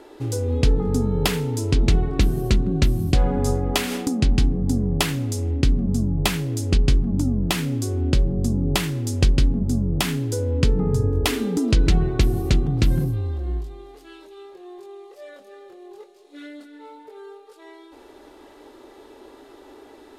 ASM goof LOOP 4 Soul
Loop, Reason, Rhythm, beat